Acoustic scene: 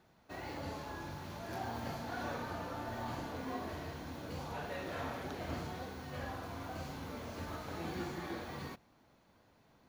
crowded indoor